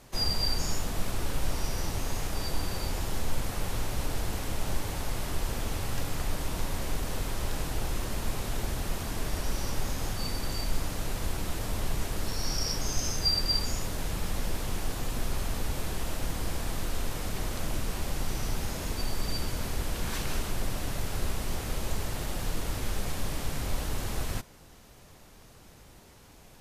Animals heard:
Black-throated Green Warbler